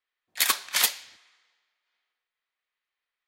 Rem870 Pump3
A Remington 870's pump being cycled.
FX, Gun, Shotgun, Shotgun-Pump